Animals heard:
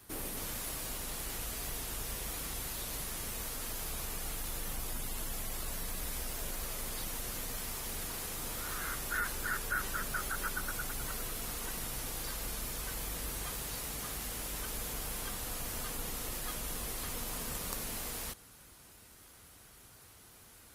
Erckel's Francolin, Hawaii Amakihi